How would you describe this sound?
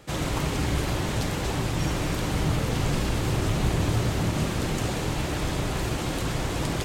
Rainy Toronto
This is just recorded from my window, during a short rainstorm on June 2nd 2020.
toronto, traffic, city, horns, rain, street, cars, storm